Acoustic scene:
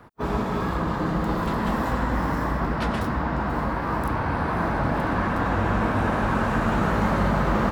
street